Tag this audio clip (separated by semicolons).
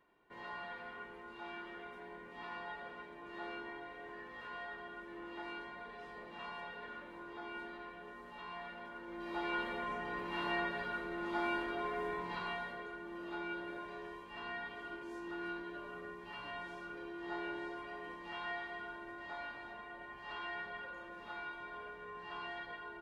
clock; chime; bells; church-bell; ringing; cathedral; bell; ring; church; dong; clanging